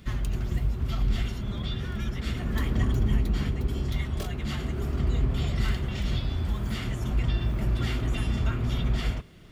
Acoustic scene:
car